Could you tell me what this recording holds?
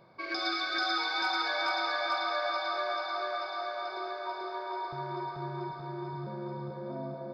part of dark fancy texture #2
texture, ambience